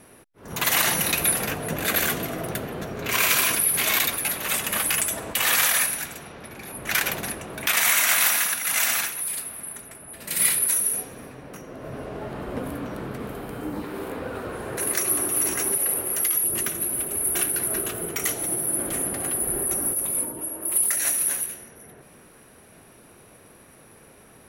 Chains being pulled recorded indoors.
chains, metal, money, rattle, rattling, shake